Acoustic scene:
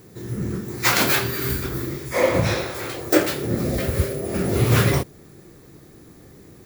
elevator